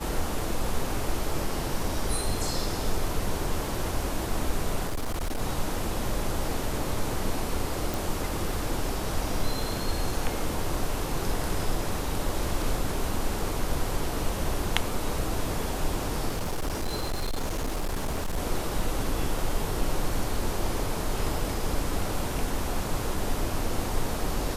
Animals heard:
Black-throated Green Warbler, Eastern Chipmunk